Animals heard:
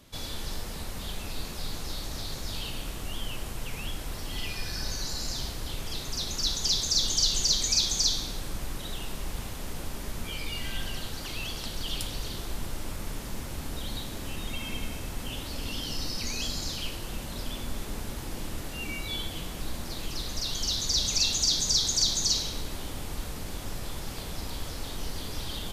Chestnut-sided Warbler, Ovenbird, Red-eyed Vireo, Scarlet Tanager, Wood Thrush